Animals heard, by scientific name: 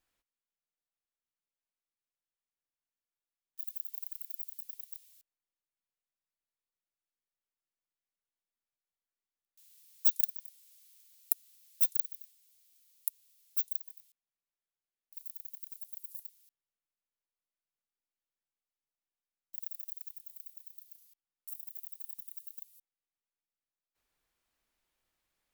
Odontura glabricauda